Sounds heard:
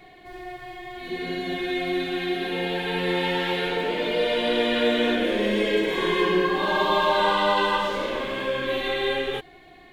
singing, musical instrument, human voice, music